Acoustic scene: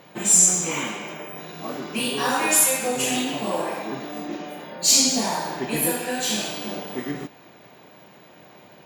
subway station